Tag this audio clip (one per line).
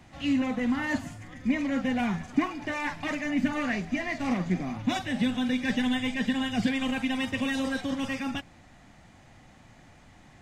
Coleo
Colombia
cowboy
rodeo